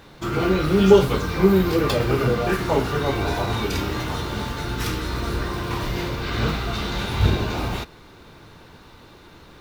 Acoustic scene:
restaurant